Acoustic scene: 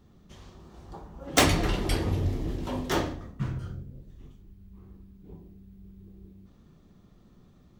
elevator